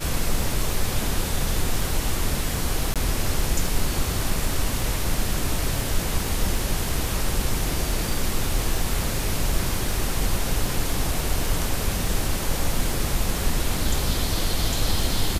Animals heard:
Black-throated Green Warbler, Ovenbird